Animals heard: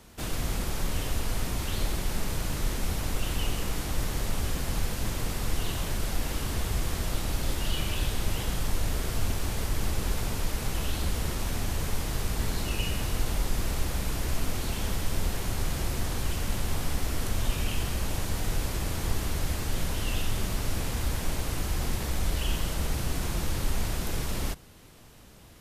Ovenbird, Red-eyed Vireo